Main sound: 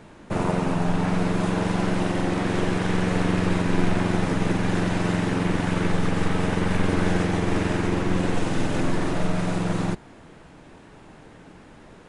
lawn mower